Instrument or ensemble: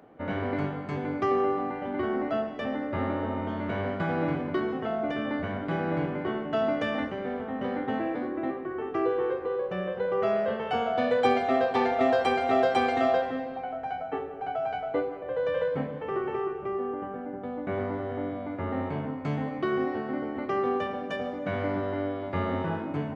solo piano